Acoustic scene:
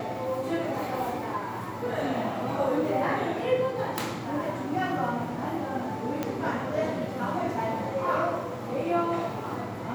crowded indoor